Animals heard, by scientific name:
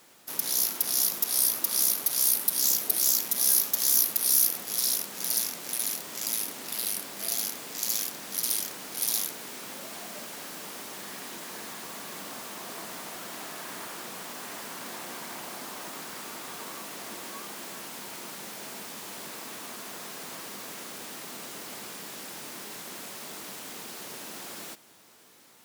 Chorthippus mollis